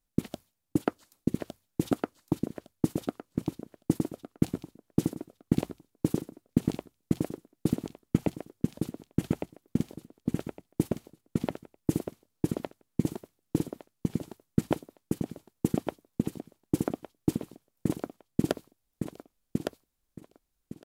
footsteps low shoes
walking on a wooden floor wearing low-shoes (female).
Recording Tools MC-900-> ULN-2-> TC SK48.
feet, floor, Foley, footsteps, hardwood, low-shoe, parquet, shoes, step, steps, surface, walk, walking, wood